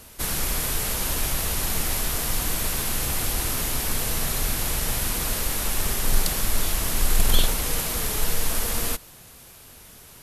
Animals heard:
Eurasian Skylark